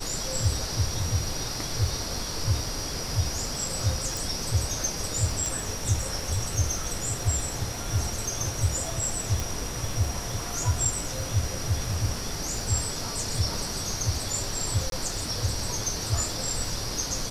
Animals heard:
Andean Emerald